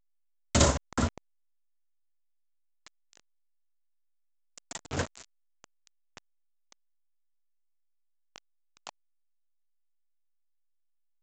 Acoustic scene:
restroom